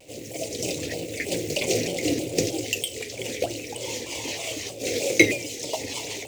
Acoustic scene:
kitchen